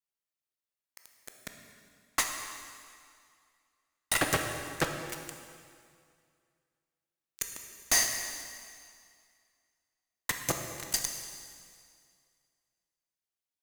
Latch Clicks 2
Opening/closing the metal latch on a small glass jar.
small, clack, glass, container, click, mechanical